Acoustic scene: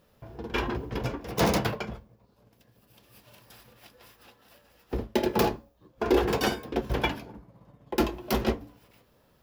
kitchen